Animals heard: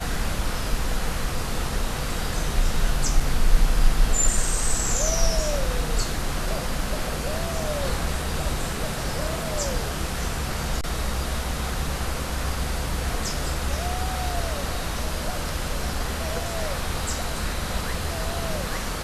Rufous-tailed Hummingbird